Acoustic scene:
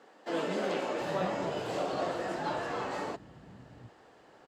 restaurant